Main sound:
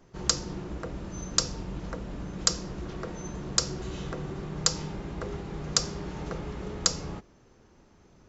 valve